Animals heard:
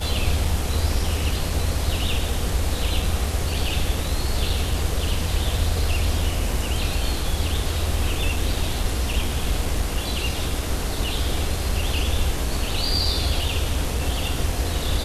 Eastern Wood-Pewee, Red-eyed Vireo